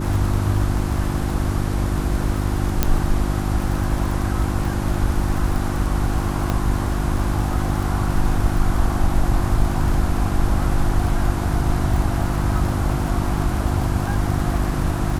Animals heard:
Canada Goose